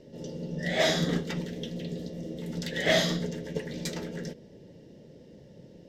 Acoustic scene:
restroom